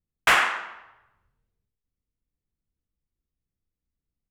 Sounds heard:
clapping, hands